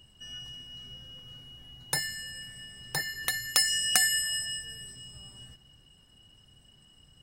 Striking a silver goblet then making it sing by rolling a wooden dowel around its edge. The first part is the top of the goblet (lower pitch) and the 2nd part is the bottom base (higher pitch). Followed by various strikes and rolls. Microphone: iPhone 3G
bell, chime, circular, glass, goblet, metal, ring, singing-bowl, strike